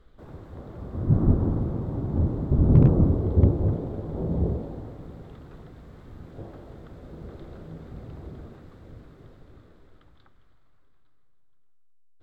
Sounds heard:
thunder, thunderstorm